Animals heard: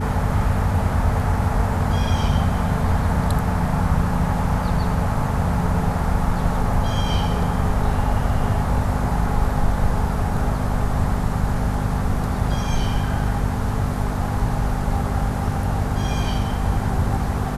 Blue Jay